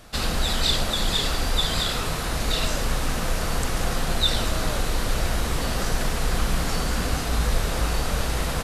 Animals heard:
Boat-billed Flycatcher